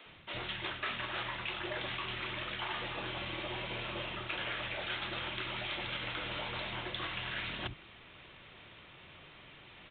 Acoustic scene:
restroom